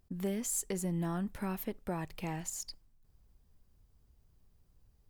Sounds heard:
female speech and woman speaking, speech, human voice